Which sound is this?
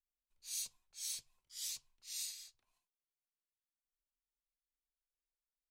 Bicycle Pump - Plastic - Repetitive 01
A bicycle pump recorded with a Zoom H6 and a Beyerdynamic MC740.
Gas, Pressure, Pump, Valve